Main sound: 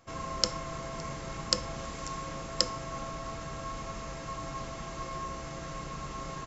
valve